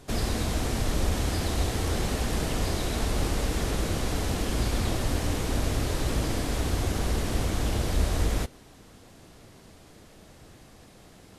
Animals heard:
American Goldfinch